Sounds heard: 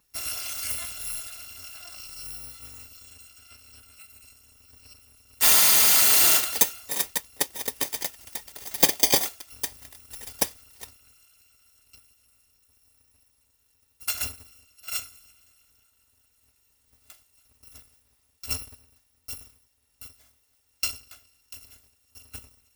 bell ringing, door open close, footsteps, keychain, vacuum cleaner